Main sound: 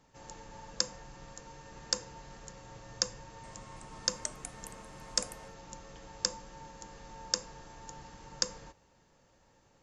valve